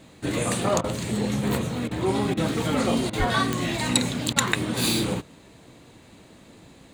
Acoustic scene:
crowded indoor